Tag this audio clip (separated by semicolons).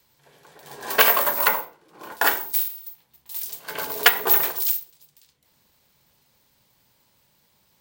carol; chain; christmas; dragging; dropping; rattling; xmas